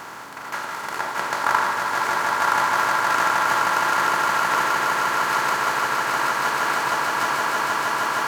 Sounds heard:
scissors, domestic sounds and home sounds